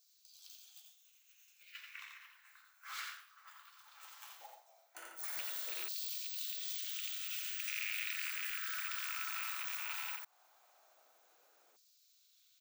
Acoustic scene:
restroom